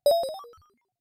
Short modulated oscillations, variation. A computer processing unknown operations.Created with a simple Nord Modular patch.
digital, fm, sound-design, synthesis